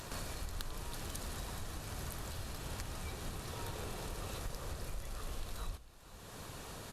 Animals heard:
Canada Goose